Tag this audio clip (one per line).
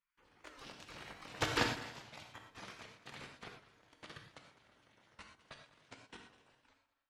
alarm
bell
keys